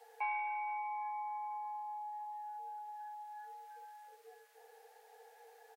These are sounds made by hitting gas bottles (Helium, Nitrous Oxide, Oxygen etc) in a Hospital in Kent, England.
percussion, hospital, metal, gas, gong, bottle